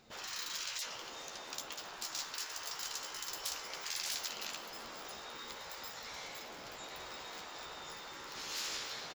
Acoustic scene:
subway station